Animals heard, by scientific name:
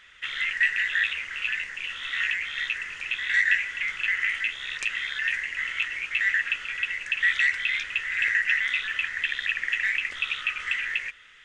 Boana bischoffi, Dendropsophus nahdereri, Scinax perereca, Sphaenorhynchus surdus